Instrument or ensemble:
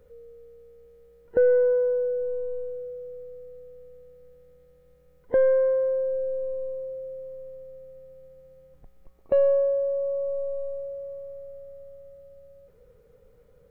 electric guitar